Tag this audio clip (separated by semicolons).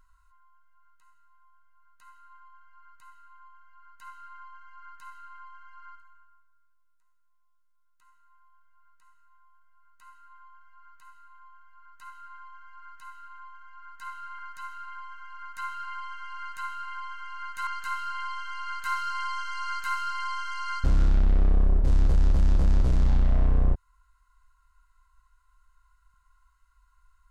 Music-Beds; Tension